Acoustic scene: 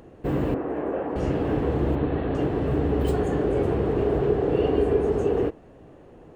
subway